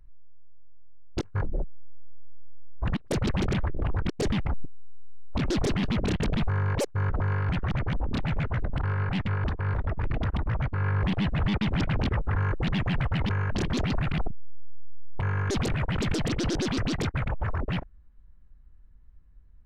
Analox x scratching test rendered direct to drive during new sound mapping test. These tests are performed daily to protect the public and ensure the quality of these sounds. Thank you all... digital dissecting recommended.